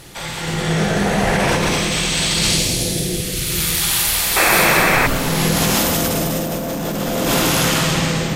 technogenic noise/hum (3/3) [synthesis]
a small, complex, dynamic drone created by automating the parameters of a free synthesizer for trance music (alpha plas t-forse)
is one of three samples
abstract, cyber-punk, drone, entropy, evil, freaky, fx, gore, horror, infernal, lava, mixed, overdose, plasma, rock-formation, rude, scattered, strange, stream, weird